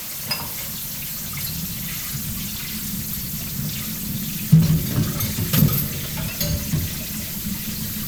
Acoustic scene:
kitchen